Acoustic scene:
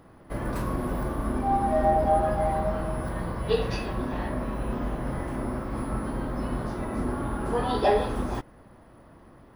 elevator